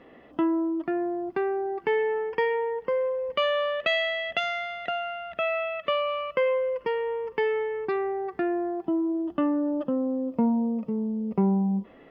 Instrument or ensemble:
electric guitar